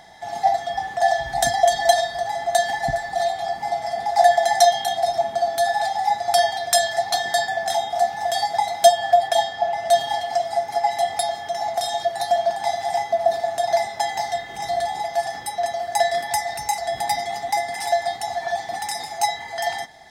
AMB - cowbells Mono
Recording of cowbells @ galician mountains,
Sennheiser 416 @ zoom h4n.
cow, nature, galicia, Ambience